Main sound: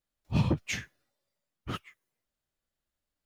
sneeze